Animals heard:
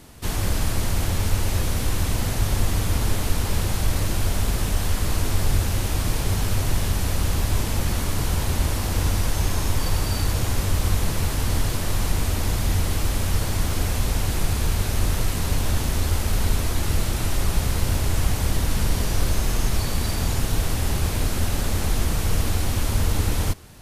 Black-throated Green Warbler